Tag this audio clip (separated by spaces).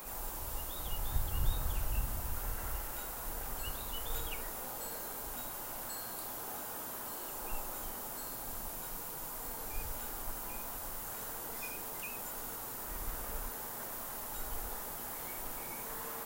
outdoor atmosphere patio field-recording